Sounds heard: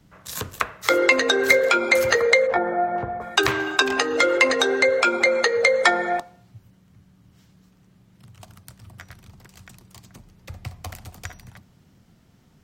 bell ringing, keyboard typing, phone ringing